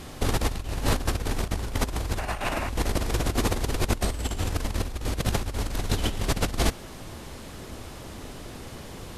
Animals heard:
Red-eyed Vireo, unidentified bird